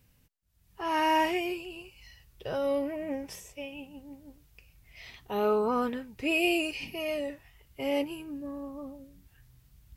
'I don't think I want to be here any more'
A female voice singing a line that could be used in a song. :) (Sorry for lack of detail, I'm pretty busy nowadays)